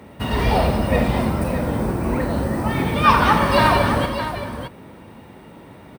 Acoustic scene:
park